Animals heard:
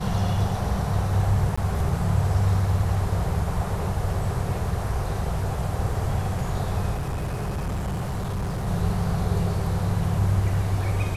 Northern Flicker